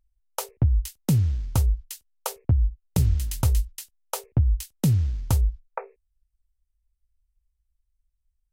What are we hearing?
SlowZouk2 64 BPM
Slow zouk drum beat loop
drum, loop, zoul, slow, beat